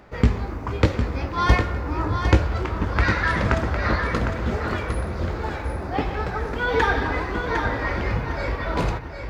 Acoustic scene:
residential area